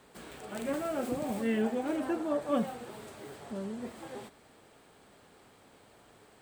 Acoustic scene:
crowded indoor